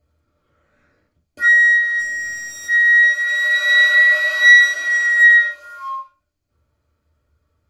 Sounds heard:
wind instrument and woodwind instrument, musical instrument, music